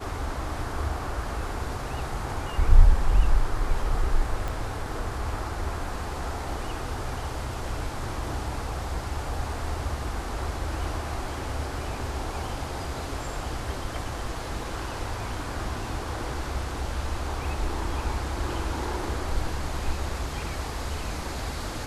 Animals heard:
American Goldfinch, American Robin, Song Sparrow